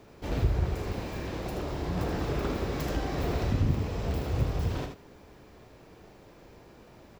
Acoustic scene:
subway station